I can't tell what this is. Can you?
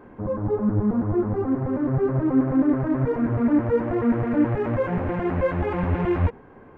The Light 2
Compressed effect on synth sequence. Its supposed to pan from left to right but you can add that effect on your own if you want.